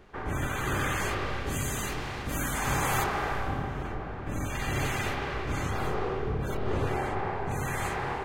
Cloudlab 200t V1.2 (Buchla Software Emulation) » 0009 Mix-15
Cloudlab-200t-V1.2 for Reaktor-6 is a software emulation of the Buchla-200-and-200e-modular-system.
Reaktor-6, Buchla-200-and-200e-modular-system, Buchla, 2, Cloudlab-200t-V1